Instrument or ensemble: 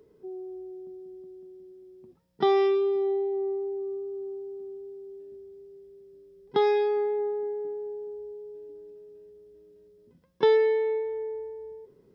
electric guitar